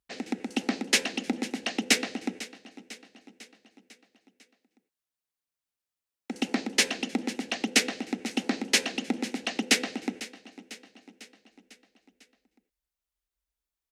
High Pitch Rhythme
A cool rhythm with a lot of high end at 123 BPM.